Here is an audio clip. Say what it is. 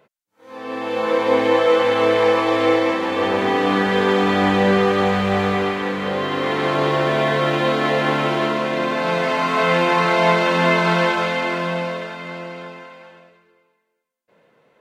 made with vst instruments
ambience, ambient, atmosphere, background, background-sound, cinematic, dark, deep, drama, dramatic, drone, film, hollywood, horror, mood, movie, music, pad, scary, sci-fi, soundscape, space, spooky, suspense, thiller, thrill, trailer